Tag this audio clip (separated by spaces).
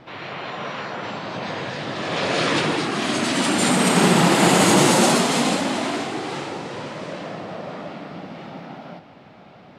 Landing Airport Birmingham Engine Flyby